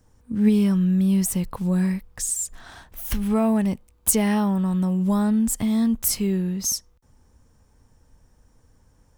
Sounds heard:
female speech and woman speaking, human voice, speech